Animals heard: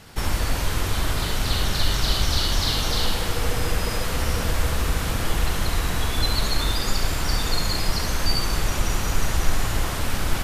Black-throated Green Warbler, Ovenbird, Winter Wren